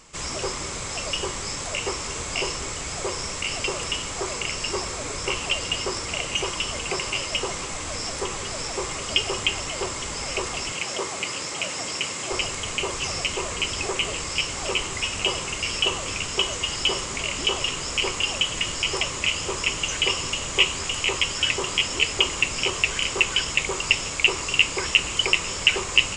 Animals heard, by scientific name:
Boana prasina, Leptodactylus latrans, Physalaemus cuvieri, Sphaenorhynchus surdus